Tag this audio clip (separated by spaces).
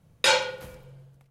Plastic sewage hit tube